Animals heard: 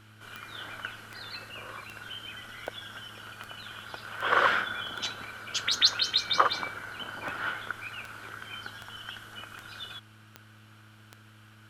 Apapane, Hawaii Akepa